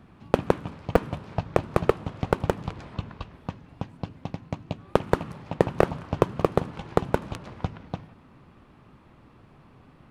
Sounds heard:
fireworks, explosion